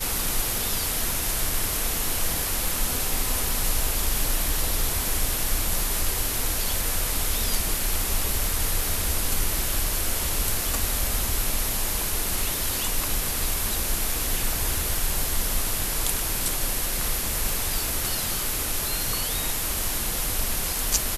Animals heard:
Hawaii Amakihi, Japanese Bush Warbler